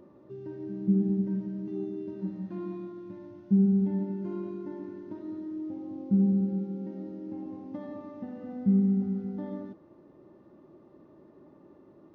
This is just a part of the Sor song and I added the large hall sound as I love that sound which reminds of some lonesome guitar player playing from his heart either for free or a few pesetas. Thanks. :^)